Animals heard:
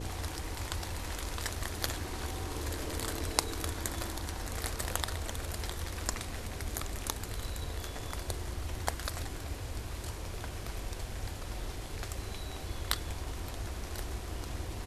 Black-capped Chickadee